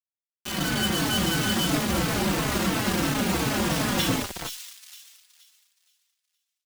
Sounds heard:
slam, door, domestic sounds and home sounds